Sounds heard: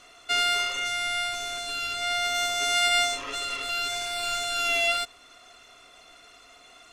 bowed string instrument, musical instrument, music